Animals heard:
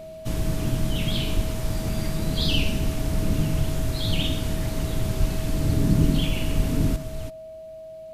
Red-eyed Vireo